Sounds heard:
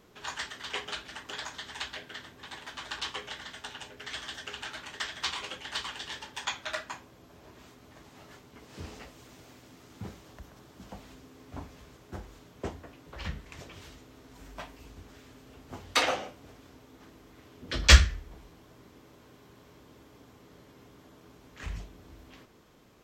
door open close, footsteps, keyboard typing